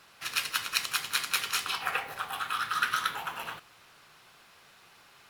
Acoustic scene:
restroom